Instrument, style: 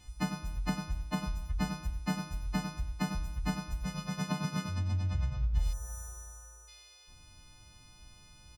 drum kit, punk